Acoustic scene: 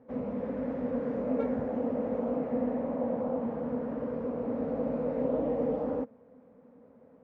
street